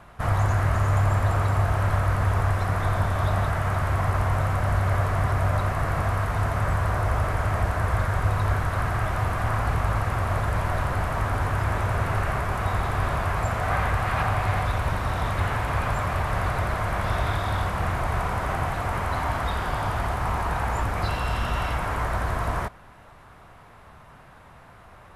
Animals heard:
Red-winged Blackbird